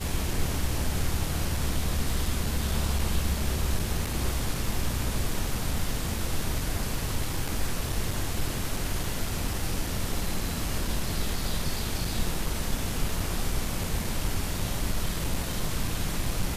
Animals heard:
Black-capped Chickadee, Ovenbird